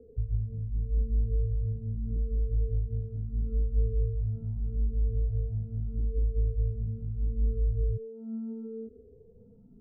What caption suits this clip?
Wobbly Space SFX
ambient, atmosphere, sci-fi, sfx, ship, sound-effect, space, space-ship, wobble